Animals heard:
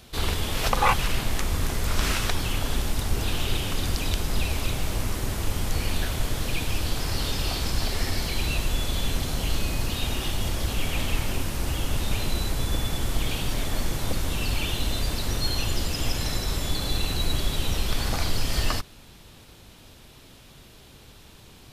Black-capped Chickadee, Ovenbird, Red-eyed Vireo, Winter Wren